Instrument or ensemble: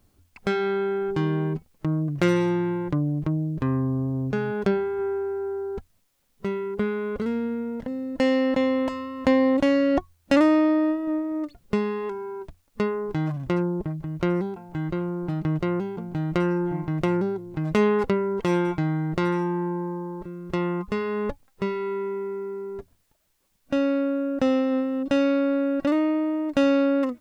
acoustic guitar